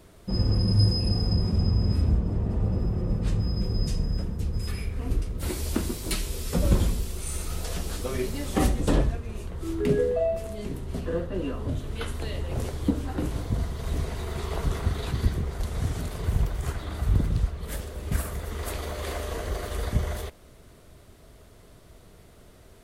exit from motor train
som voices, whistle and wind, and steps, little reverb
machine, motortrain, outside, train